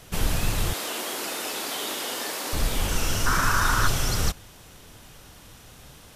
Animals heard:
Northern Waterthrush, Purple Finch, Red Squirrel